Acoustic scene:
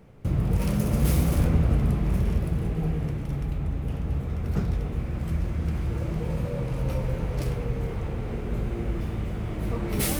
bus